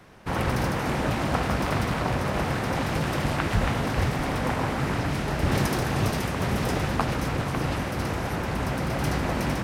auto truck jeep onboard driving rough terrain dirt rock various speeds slow to stop and pull up MS
auto, dirt, jeep, onboard, pull, rock, rough, stop, terrain, truck, up